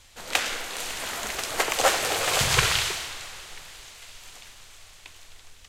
timber tree falling 1
sound of tree falling
falling, timber, tree